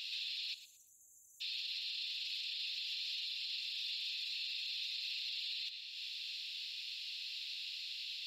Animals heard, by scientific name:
Henicopsaltria eydouxii